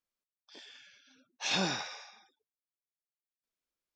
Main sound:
sigh